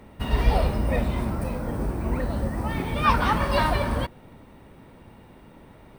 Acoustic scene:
park